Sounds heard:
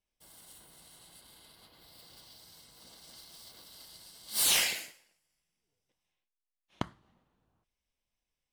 fireworks, explosion